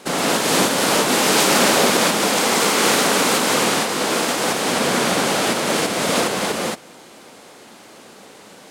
BEACH BIG WAVES STORM
beach, storm, waves, sea